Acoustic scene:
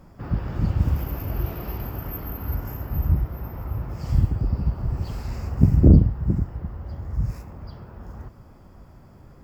street